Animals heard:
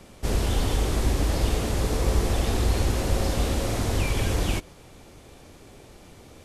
Baltimore Oriole, Red-eyed Vireo